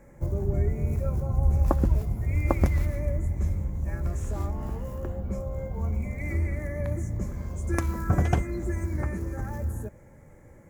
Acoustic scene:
car